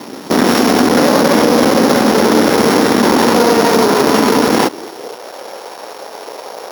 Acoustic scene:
subway station